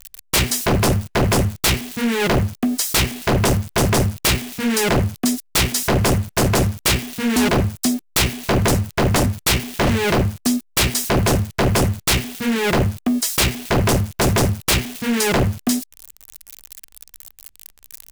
Hip Hop Drum Loop01
Great for Hip Hop music producers.
beat, drum, hip, hop, loop, sample